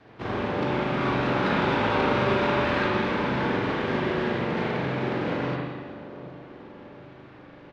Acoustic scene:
residential area